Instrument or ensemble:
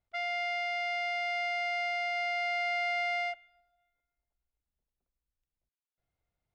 accordion